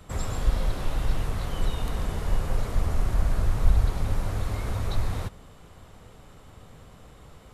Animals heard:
Black-capped Chickadee, Red-winged Blackbird